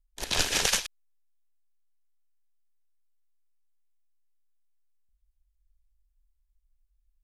crumpled shit of paper with compressor and speed up effects
paper, shit